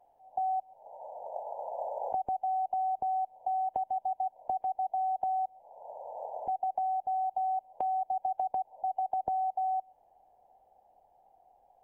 14669.00 kHz CW M12
Morse code number station recorded at 14669.00 CW.
number-station, code, radio, morse, shortwave, static, CW, short-wave, morse-code, communication, station, beep, number, M12, transmission